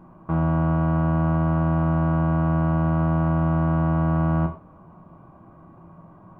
micromoog raw 15 res
A saw wave with high filter resonance from my Micromoog. Set root note to E2 +38 in your favorite sampler.